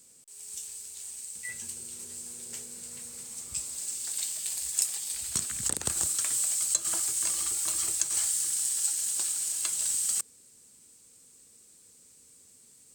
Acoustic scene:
kitchen